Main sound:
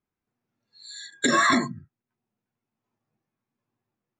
cough